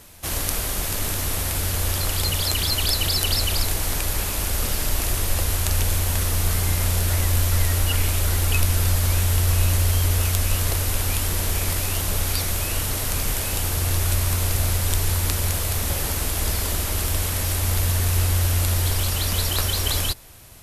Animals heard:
Hawaii Amakihi, Red-billed Leiothrix